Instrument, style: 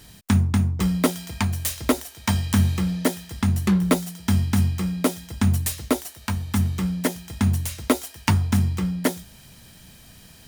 drum kit, latin